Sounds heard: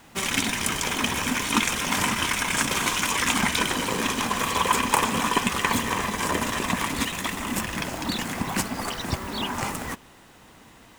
livestock and farm animals and working animals, animal